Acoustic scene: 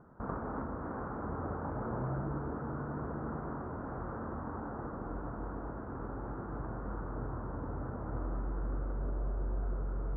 street